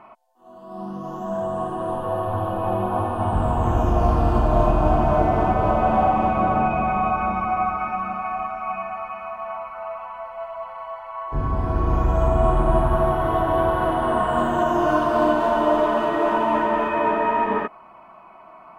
Das Artefakt 3
A set of variations of a scary soundscape.
Entirely made on a PC with software. No Mic or Instrument used. Most of the software I used for this is available for free. Mainly used: Antopya, Chimera and the Alchemy Player.